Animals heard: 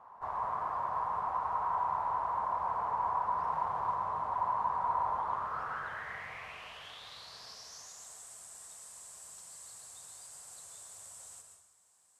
House Finch